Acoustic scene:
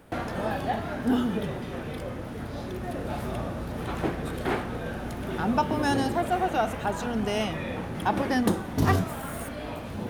crowded indoor